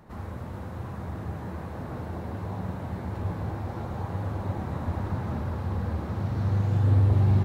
AMB Int RoomTone Traffic 001
This is traffic outside my office on Ventura Boulevard, recorded thru the closed window in my office. The traffic is muted because it's recorded through glass.
Recorded with: Sanken CS-1e, Fostex FR2Le
cars, traffic, window, car-by, tone, room, ambience, city, wash, street